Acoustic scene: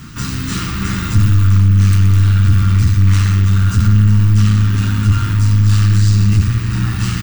cafe